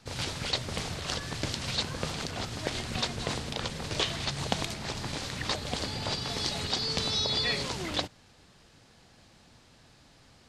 Walking from the Jupiter Inlet on a warm sunny December day with the DS-40.